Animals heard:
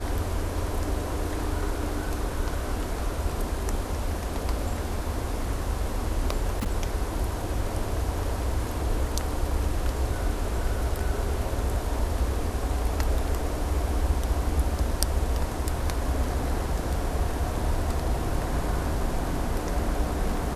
American Crow